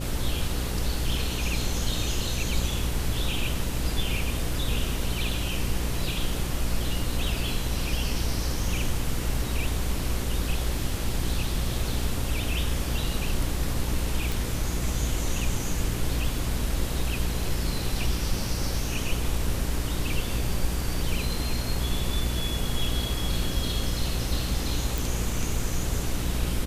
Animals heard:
Black-and-white Warbler, Black-throated Blue Warbler, Ovenbird, Red-eyed Vireo, White-throated Sparrow